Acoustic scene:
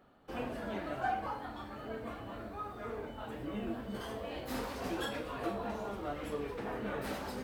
cafe